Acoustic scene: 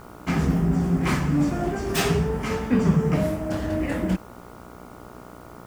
cafe